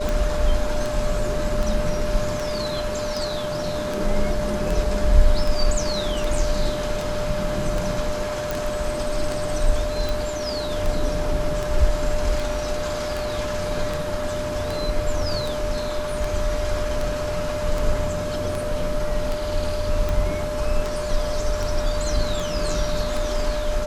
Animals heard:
Rufous-collared Sparrow, Yellow-faced Grassquit